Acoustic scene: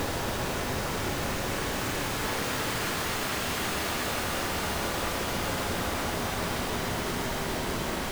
subway